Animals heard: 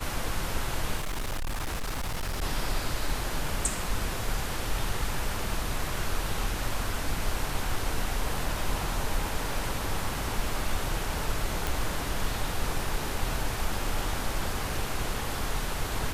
Eastern Chipmunk, Pine Warbler